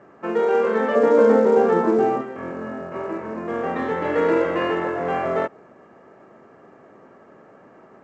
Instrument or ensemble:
solo piano